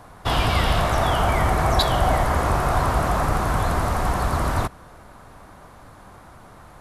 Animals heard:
Northern Cardinal, Red-winged Blackbird